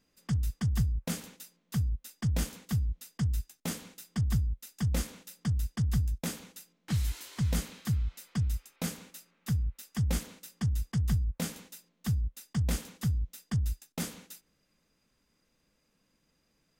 HH loop 93 bpm
hip hop drum loop by Voodoom Prod created with Logic Pro
beat, hiphop, loop